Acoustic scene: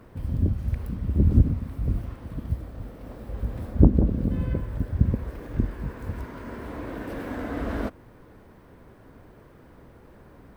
residential area